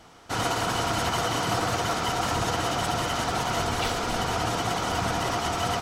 Vintage Cadillac Turn On Off Engine
cadillac, engine, vintage